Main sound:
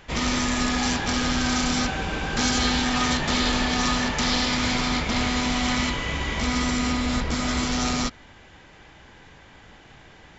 slide rail